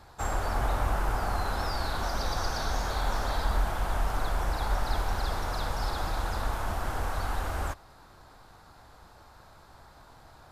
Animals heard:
Black-throated Blue Warbler, Blackburnian Warbler, Ovenbird, Red-eyed Vireo